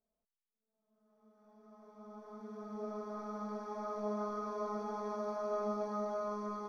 Melancholy Choir
Pad sound with a light, indifferent vocal quality.
pad, dark, ambient, dirge, soundscape, choir, vocal